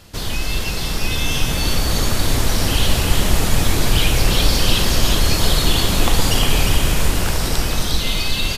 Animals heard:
Black-throated Green Warbler, Ovenbird, Red-breasted Nuthatch, Red-eyed Vireo